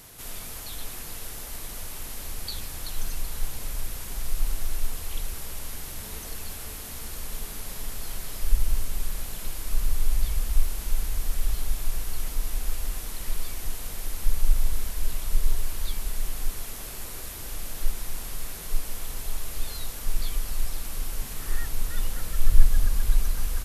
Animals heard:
Erckel's Francolin, Eurasian Skylark